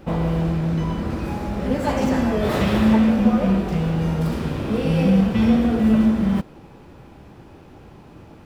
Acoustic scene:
cafe